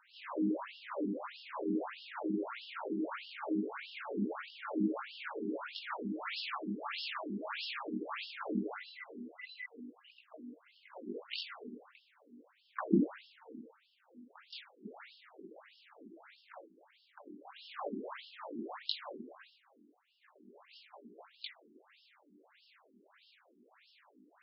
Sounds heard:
door open close, footsteps, microwave, running water, wardrobe drawer open close